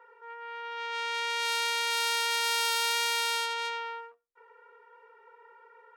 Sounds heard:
trumpet, brass instrument, musical instrument, music